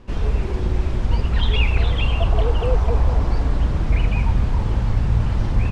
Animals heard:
Laughing Dove